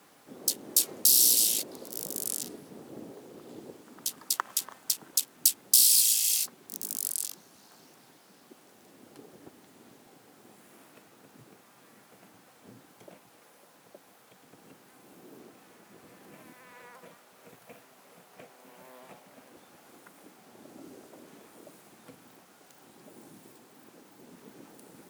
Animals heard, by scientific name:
Arcyptera tornosi